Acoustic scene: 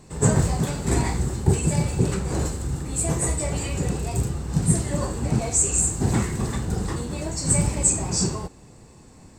subway